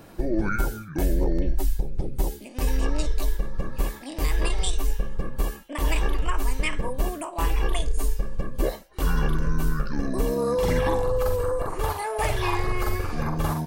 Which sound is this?
Muku Hulu Tala
The boys were on one last night. You can say what you will about Garden Gnomes but every once in a while the produce something like this.
150, BPM, funny, hulu, human, muku, Native, percussion, primal, savage, song, stupid, tala, tribal, vocal